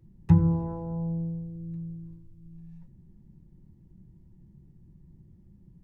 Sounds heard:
bowed string instrument, musical instrument, music